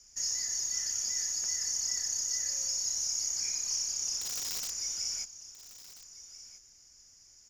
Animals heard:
Black-faced Antthrush, Buff-breasted Wren, Goeldi's Antbird, Gray-fronted Dove, Little Woodpecker, Rufous-fronted Antthrush